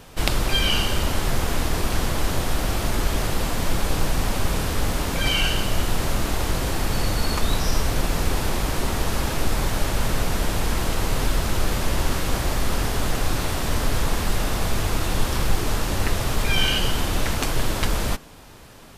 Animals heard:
Black-throated Green Warbler, Blue Jay